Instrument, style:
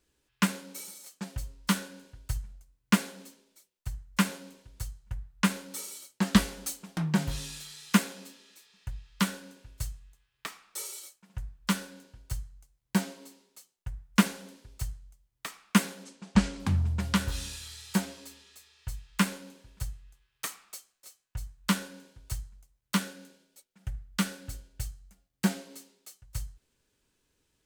drum kit, soul